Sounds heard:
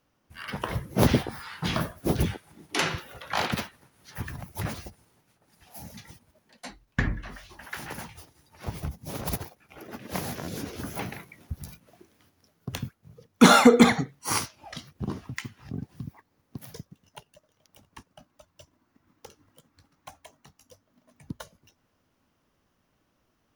door open close, keyboard typing